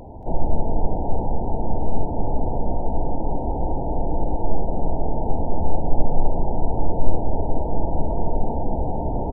space wind(long)
Starting with a small amplitude sine wave of less than 1 db and 240 hertz. Wave was stretched by increasing tempo while
making specific changes in equalization(bands). The
wind sound was created using the GVerb plug-in before the
wave train was stretched.
wind, spaceship, white-noise, drone, ambient